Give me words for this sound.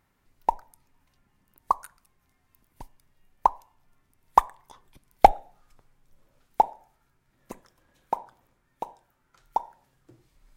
pop! sound (mouth-made)
Just that sound you need when you make things suddenly appear on a video. Recorded with a RODE NT-USB